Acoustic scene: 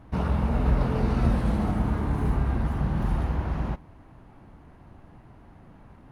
residential area